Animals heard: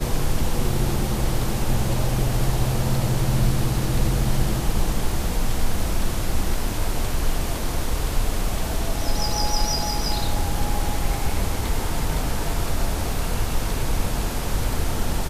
Common Loon, Mourning Dove, Yellow-rumped Warbler